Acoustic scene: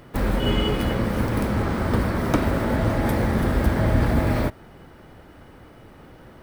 residential area